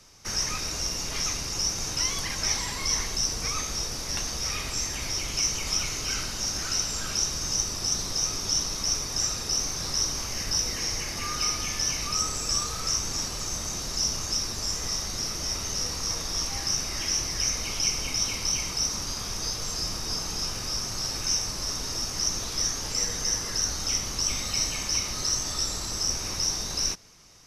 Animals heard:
Blue-gray Saltator, Cinereous Tinamou, Screaming Piha, Undulated Tinamou, White-winged Becard